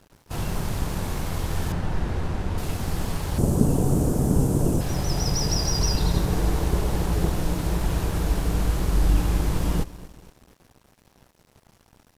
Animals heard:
Yellow-rumped Warbler